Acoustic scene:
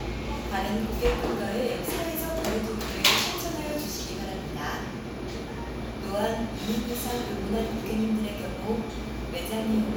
cafe